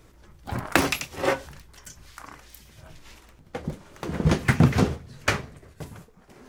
moving junk debris to open blocked apartment back door wood
junk, moving